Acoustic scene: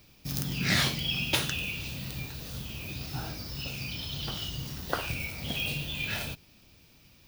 park